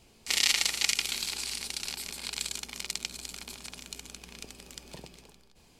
tiny sizzle
a drop of water fell on the surface of a coffee pot hot plate and made this sound as it bounced around.
SonyMD (MZ-N707)
spark, electric, sizzle, hot